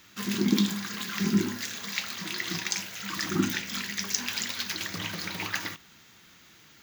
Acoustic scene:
restroom